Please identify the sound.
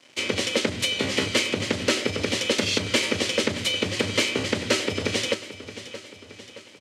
rotor pt1
drum-loop rework with vst slicex (pitch,effect,mastering) and soundforge 7 for edition of final sample
beat, beats, break, breakbeat, breakbeats, breaks, drum, drumbeat, drum-loop, drumloop, drums, jungle, junglebeat, loop, quantized, snare